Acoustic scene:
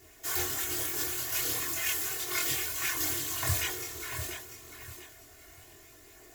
kitchen